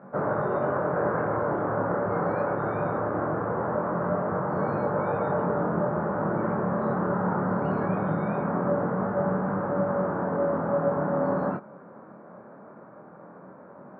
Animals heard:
Black-capped Chickadee, Gray Catbird, Tufted Titmouse